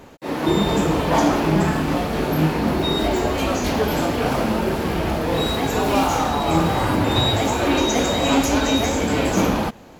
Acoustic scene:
subway station